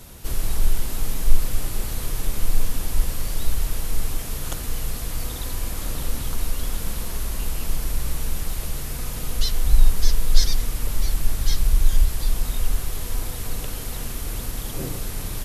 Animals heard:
Eurasian Skylark, Hawaii Amakihi, Warbling White-eye